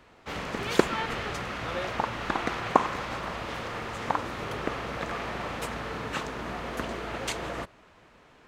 hi-fi szczepin 01092013 tennis on lubinska street
01.09.2013: fieldrecording made during Hi-fi Szczepin. performative sound workshop which I conducted for Contemporary Museum in Wroclaw (Poland). Sound of tennis game in Szczepin recreation Center on Lubinska street. Recording made by one of workshop participant.
marantz pdm661mkII + shure vp88